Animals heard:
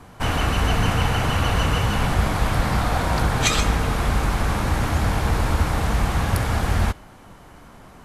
Common Grackle, Northern Flicker